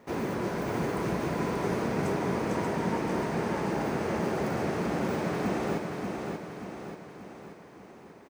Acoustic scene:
subway station